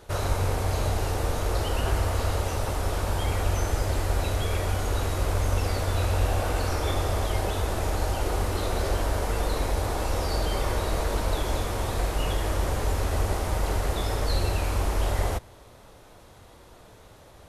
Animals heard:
Gray Catbird, Red-winged Blackbird, unidentified bird